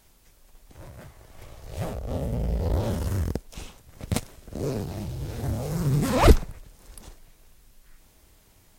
Zipping up my bookbag
backpack, bag, unzip, zip, zipper